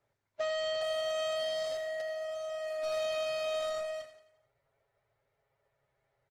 Sax Soprano - D#5 - bad-timbre
Part of the Good-sounds dataset of monophonic instrumental sounds.
instrument::sax_soprano
note::D#
octave::5
midi note::63
good-sounds-id::5756
Intentionally played as an example of bad-timbre
Dsharp5, good-sounds, multisample, neumann-U87, sax, soprano